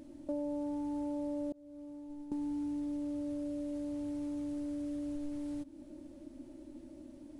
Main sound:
piano